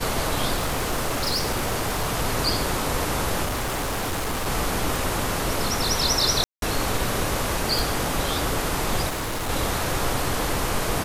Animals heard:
Dusky Flycatcher, MacGillivray's Warbler